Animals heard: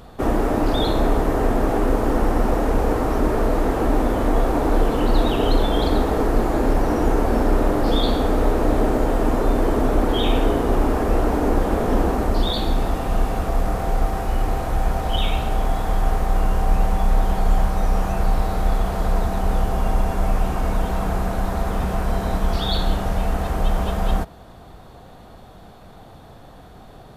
Blue-headed Vireo, Brown Creeper, Purple Finch, Red-breasted Nuthatch, Red-winged Blackbird